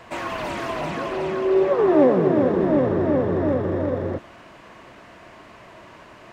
ESERBEZE Granular scape 25
16.This sample is part of the "ESERBEZE Granular scape pack 2" sample pack. 4 minutes of weird granular space ambiance. Weirdness on space radio station.
reaktor, soundscape, electronic, space, drone, effect, granular